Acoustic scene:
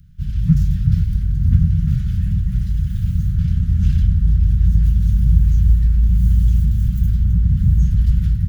bus